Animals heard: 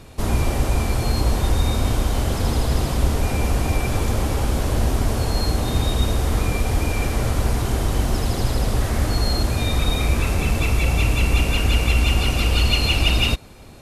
Black-capped Chickadee, Tufted Titmouse